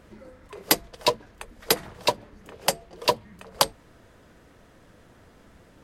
session 3 LBFR Mardoché & Melvin [7]
Here are the recordings after a hunting sounds made in all the school. Trying to find the source of the sound, the place where it was recorded...
rennes, labinquenais, sonicsnaps, france